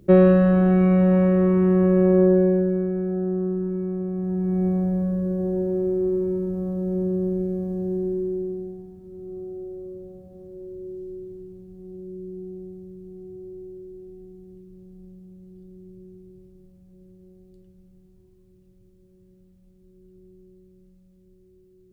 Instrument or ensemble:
grand piano